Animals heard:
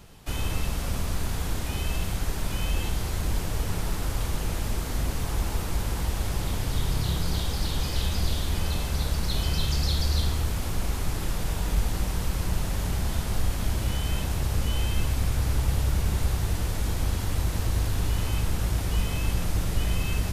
Ovenbird, Red-breasted Nuthatch